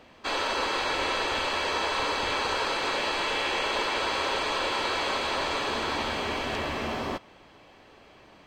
airplane-interior-volo-inflight HI fq (window)
this bank contains some cabin recordings by a contact mic placed in different locations.
recorded by a DY piezo mic+ Zoom H2m
air-berlin, cabin, mic, window